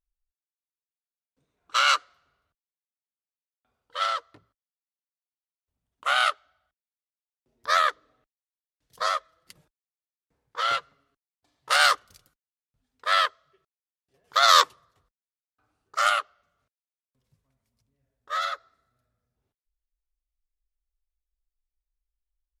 Raven Caw
A raven close mic'd using an sE Electronics large diaphragm condenser into a Zoom H6n. Lots of takes and variations of the raven's cawing.
bird, birds, birdsong, caw, crow, nature, raven